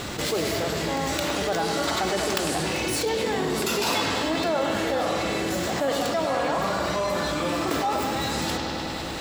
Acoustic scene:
restaurant